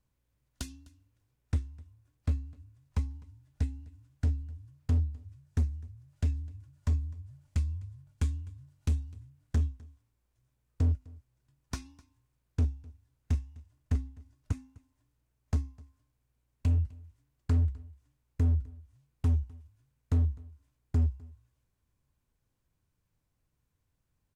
Seeing how low my udu udongo II can go